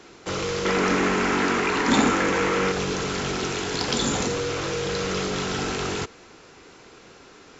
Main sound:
pump